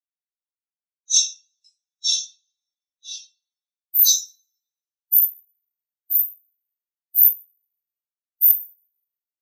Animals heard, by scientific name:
Isophya rhodopensis